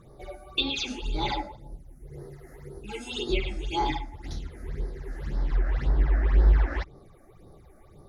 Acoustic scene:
elevator